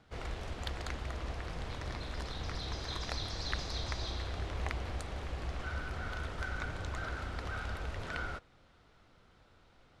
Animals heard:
American Crow, Ovenbird